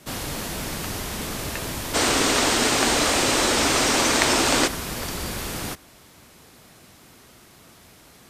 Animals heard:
Brown Creeper